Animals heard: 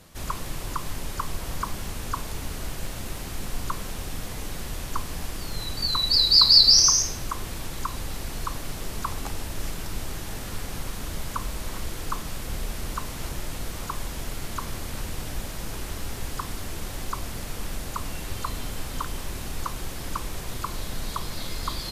Black-throated Blue Warbler, Eastern Chipmunk, Hermit Thrush, Ovenbird